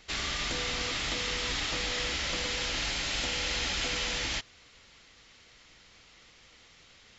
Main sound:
slide rail